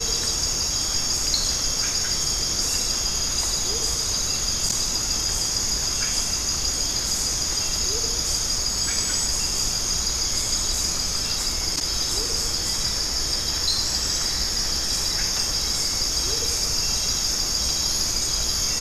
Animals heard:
Amazonian Motmot, Hauxwell's Thrush, unidentified bird